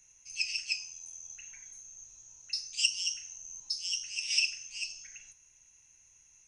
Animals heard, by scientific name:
Dendropsophus minutus, Leptodactylus podicipinus